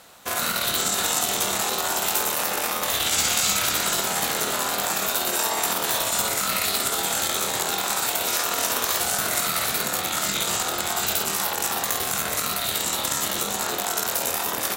PERC1rattle
Some rapid processed percussion
percussion-loop, beat, processed, percs, rhythm, fast